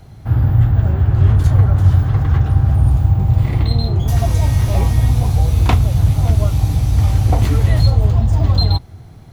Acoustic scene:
bus